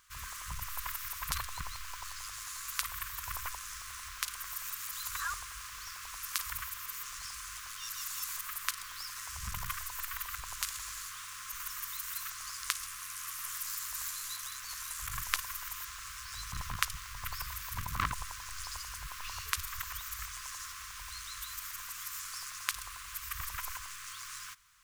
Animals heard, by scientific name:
Poecilimon superbus